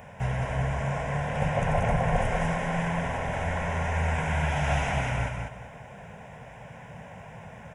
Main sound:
car